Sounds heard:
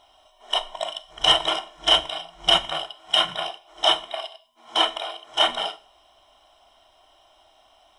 tools